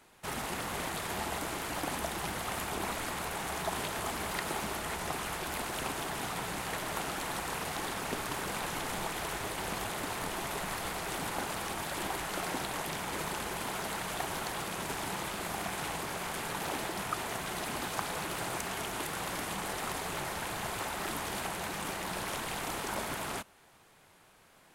0289 Cheonggye stream 4
Water from Cheonggyecheon stream.
20120608